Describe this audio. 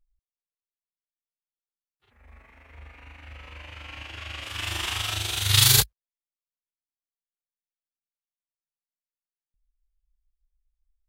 Noise Swell 1 NO FX
effect, fx, noise